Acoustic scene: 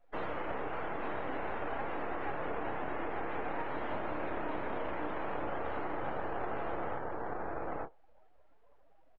residential area